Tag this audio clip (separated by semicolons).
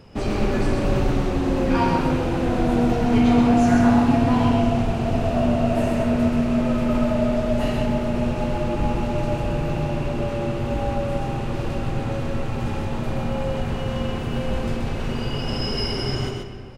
transport; train; seoul